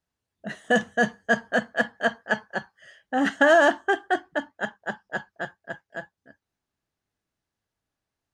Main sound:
laughter